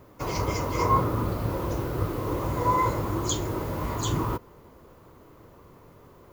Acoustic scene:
park